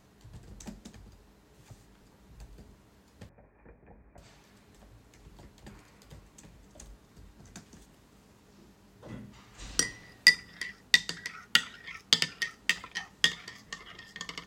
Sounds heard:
cutlery dishes, keyboard typing